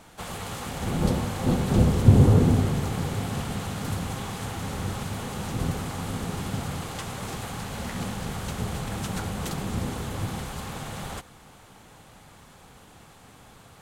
Rain and thunder recorded next to an open window. The right channel is louder than the left.